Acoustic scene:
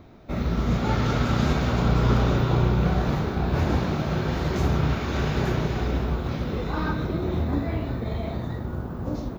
residential area